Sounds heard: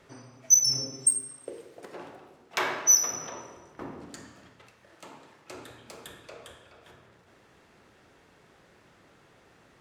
squeak